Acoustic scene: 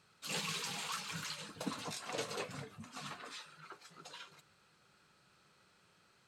kitchen